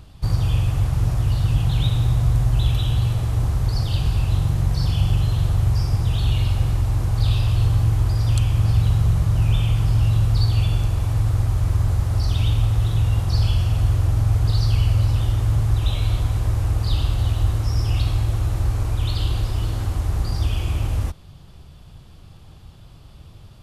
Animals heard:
Red-eyed Vireo